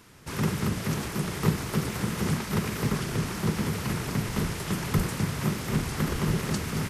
july 1st 2009 at 03.20, moderate distant thunderstorm with heavy rain (part 1)
Recorded at 03:20 hours on wednesday july 1st 2009 in Crosby, north of Liverpool, united kingdom. This recording is of the first part of a thunderstorm that was quite distant, but quite loud. When it began the thunder claps were few and far between. But by the time it went away it had developed into a moderate thunderstorm with more frequent Thunder. This recording begins after the rain starts and the storm is at it's closest. There are some very loud thunderclaps and the lightning sferics is heard on a mistuned radio as a short crackling sound as the lightning flashes.Then the rain calms and the storm recedes.Recorded with the Olympus DS50 digital recorder and a Panasonic Binaural Headset Microphone placed on the outside windowsill of my bedroom window. edited with Wavepad sound editor and equalized in goldwave.
binaural, crosby, drip, lightning, night, rain, sferics, summer, thunder, thunderstorm, weather